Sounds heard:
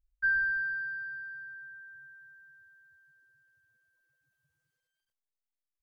keyboard (musical), musical instrument, music